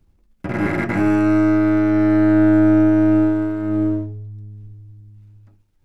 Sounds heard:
bowed string instrument, musical instrument, music